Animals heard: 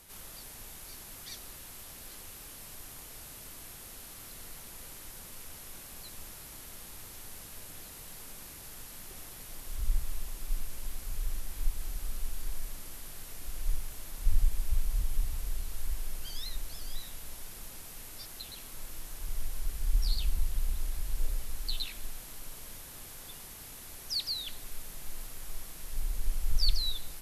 Eurasian Skylark, Hawaii Amakihi